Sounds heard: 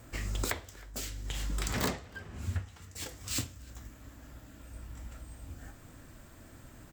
footsteps